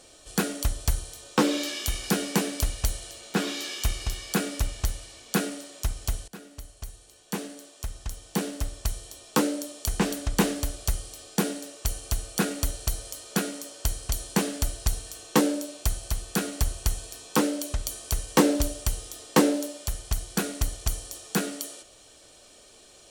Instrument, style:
drum kit, rock